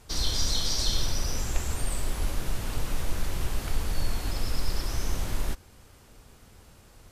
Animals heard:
Black-throated Blue Warbler, Blackburnian Warbler, Ovenbird